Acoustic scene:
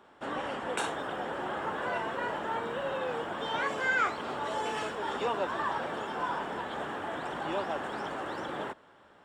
park